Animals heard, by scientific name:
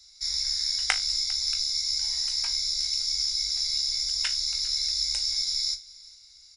Boana albopunctata